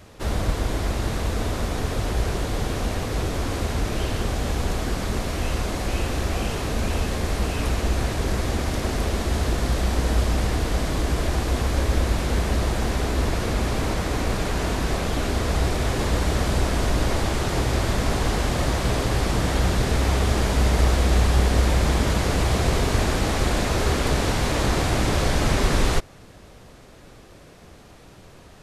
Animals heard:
Great Crested Flycatcher